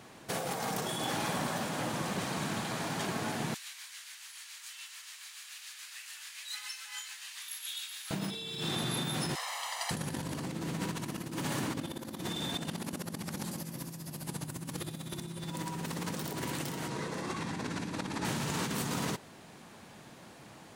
City Traffic (Night, 10 PM) near a crossover at Pune, India.